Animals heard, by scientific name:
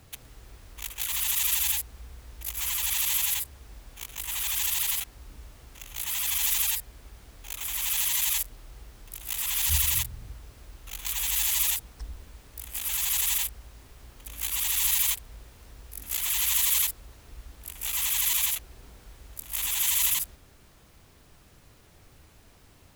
Chorthippus dichrous